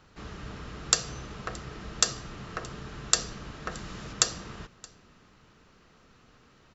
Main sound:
valve